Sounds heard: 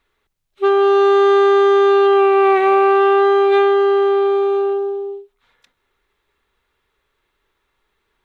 wind instrument and woodwind instrument, musical instrument, music